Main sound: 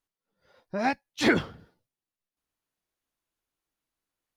sneeze